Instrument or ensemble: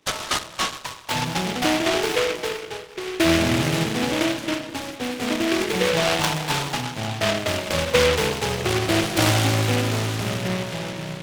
solo piano